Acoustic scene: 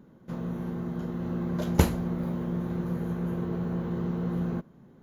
kitchen